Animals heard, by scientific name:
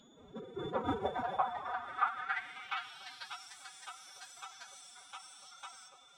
Boana faber